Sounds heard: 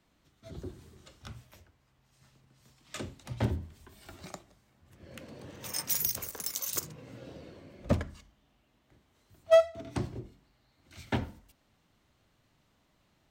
keychain, wardrobe drawer open close